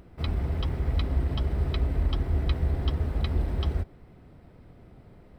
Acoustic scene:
car